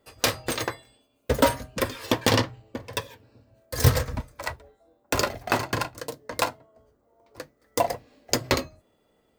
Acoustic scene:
kitchen